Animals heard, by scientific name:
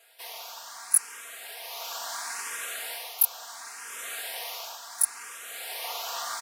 Pholidoptera griseoaptera